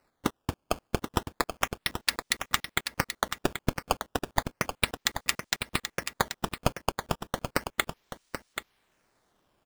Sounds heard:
clock, mechanisms